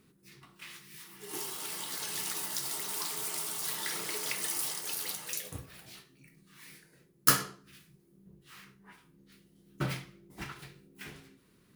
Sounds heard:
footsteps, light switch, running water